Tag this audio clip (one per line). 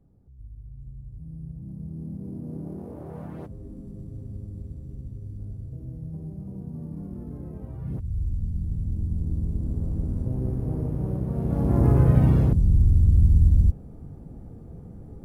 beats
sounds
weird